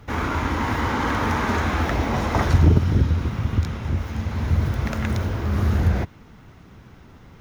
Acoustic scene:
street